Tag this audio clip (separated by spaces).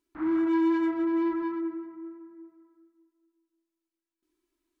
spook yes spooked